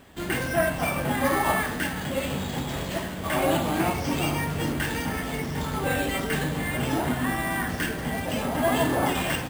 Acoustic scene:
restaurant